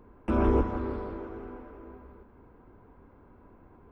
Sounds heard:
organ, keyboard (musical), musical instrument, music